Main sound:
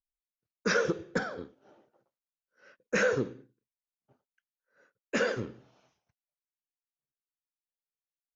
cough